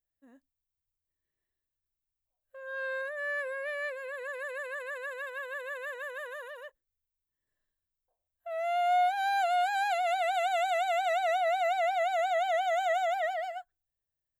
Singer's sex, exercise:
female, long tones